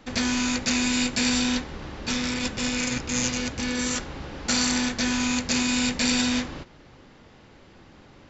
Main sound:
slide rail